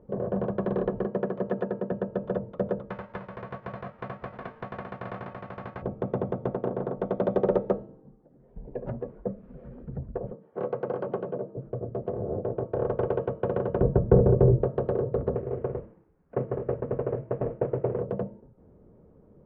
Radio case resonant switch slow moves squeaks
Radio case resonant squeaks, switch slow moves, similar to squeaky door open. Recorded in mono with Rode NTG-3 and Tascam DR-60d.
resonant, foley, move, switch, open, click, squeak, door, case, radio, close